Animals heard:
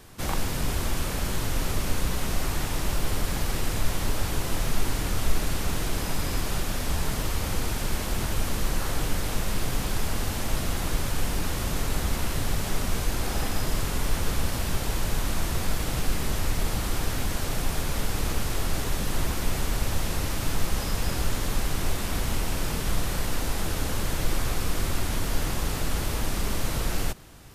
Black-throated Green Warbler